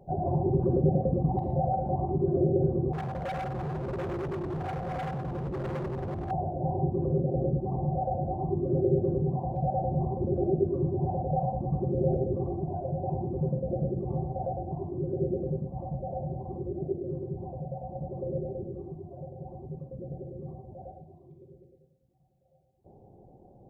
Sound created for the Earth+Wind+Fire+Water contest.
Starting from NASA ozone monitoring data feeding a custom "Bidule" instrument.
The sound wanted is an abstraction of the earth, it can be seen as the resonance in the universe of the earth crying and screaming.
It was finalized in pro-tools using flanger, envelope filter, compressor and others effects.
Earth = cry of the ozone hole.
bidule, competition, contest, earth, nasa, space, synthetic